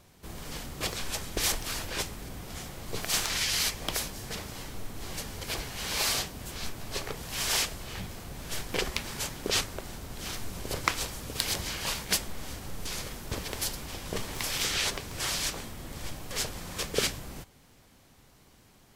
lino 03b slippers shuffle threshold
Shuffling on linoleum: slippers. Recorded with a ZOOM H2 in a basement of a house, normalized with Audacity.